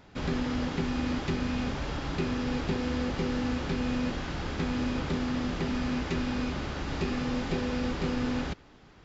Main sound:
slide rail